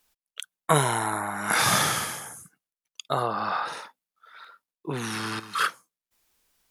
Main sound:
sigh